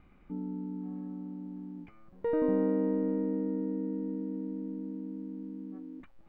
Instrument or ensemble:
electric guitar